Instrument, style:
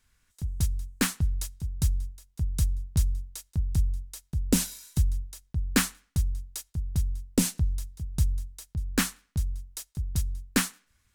drum kit, hiphop